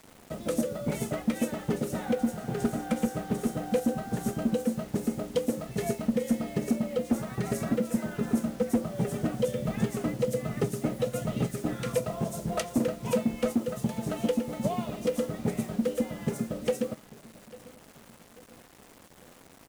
Garifuna Drummers 1
Garifuna Drumming 1, Placencia, Belize
African, Belize, Caribbean, Chumba, conga, Cross-rhythm, djembe, drumming, drums, field-recording, Garifuna, hunguhungu, indigenous, loop, music, Paranda, percussion, polyrhythm, primero, Punta, rhythm, rhythmic, Segunda, sisera, syncopation, trance, tribal